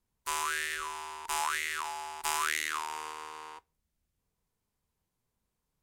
Sounds captured during some interaction between me and a mouthharp I bought in Vietnam (Sapa). Marantz PMD670 with AT825. No processing done.
mouthharp, harp, metal, metallic